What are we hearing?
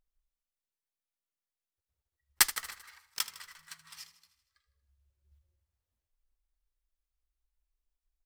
Light Electronics Shaking
A sound of light electronics being briefly shaken. A little plasticy, with loose components, for some sort of small doodad. Recorded on Blue Snowball for The Super Legit Podcast.